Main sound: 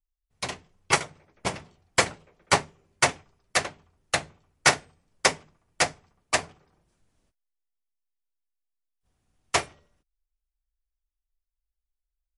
hammer